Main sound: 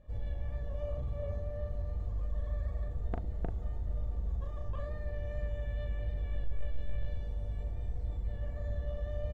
mosquito